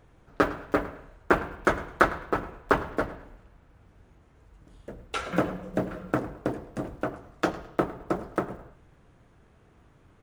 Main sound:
hammer